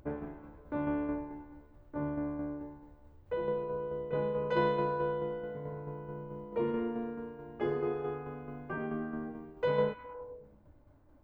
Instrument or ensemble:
solo piano